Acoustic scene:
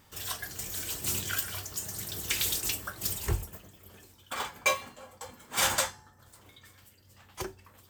kitchen